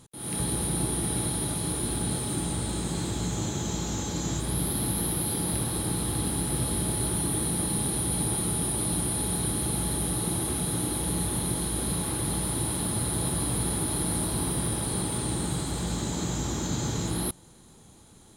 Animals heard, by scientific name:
Platypleura takasagona